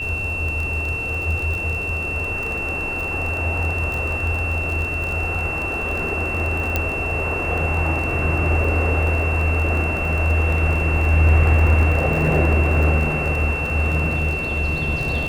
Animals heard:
Ovenbird